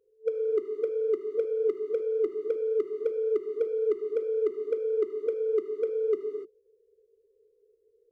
QUIQUEMPOIS Justine 2016 2017 spaceCarBlinker
This is the sound of a space car blinker (can also sound like an alarm). In Audacity I first generated a sound
(Sinusoid, 440 Hz, amplitude: 0,8), then I added a "wahwah" to make it sound like a blinker, then I added a "tempo change" effect to make it more close to the real blinker tempo.
alarm, blinker, car, drive, driving, futurist, space-car, space-car-blinker, vehicle